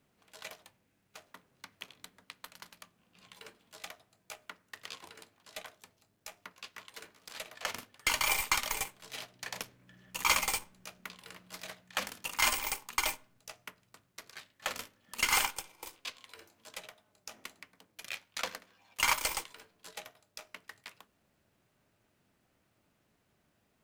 Peliautomaatti, Pajatso / Old slot machine, game, Bajazzo, playing sounds, wins, coins fall into a metal cup, coins tinkle
Peliä. Välillä voittoja, kolikot kilahtavat kaukaloon, rahan kilinää.
Paikka/Place: Suomi / Finland / Vihti
Aika/Date: 29.11.1977
Uhkapeli, Coin, Kolikot, Arcade-game, Gambling, Laite, Device, Machine, Raha-automaatti, Yleisradio, Automaatti, Peli, Suomi, Raha, Yle, Finland, Soundfx, Laitteet, Slot-machine, Game, Finnish-Broadcasting-Company, Tehosteet, Gamble, Field-Recording, Pelaaminen, Rahapeli, Money